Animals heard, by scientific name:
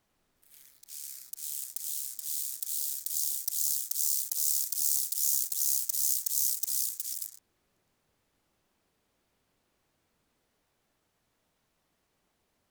Chorthippus mollis